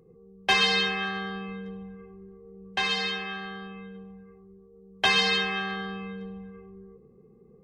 This is a swinging English tuned bell. Another good call bell. Hope you enjoy.
Bells, Church